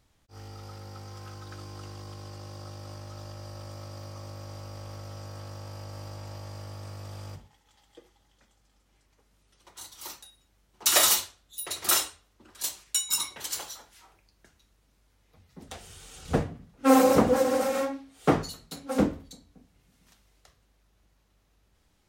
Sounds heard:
coffee machine, cutlery dishes